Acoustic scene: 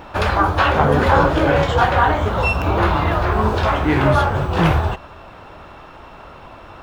crowded indoor